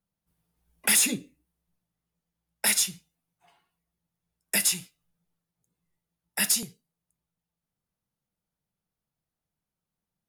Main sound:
sneeze